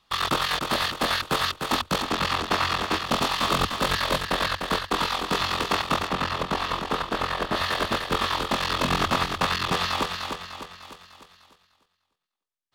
synth riff done in fl studio on the wasp xt. of course multiple effects tuned.
150 bpm the key is not exactly relevant cuz its more of an effect fm riff.